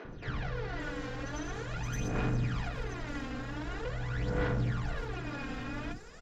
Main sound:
slide rail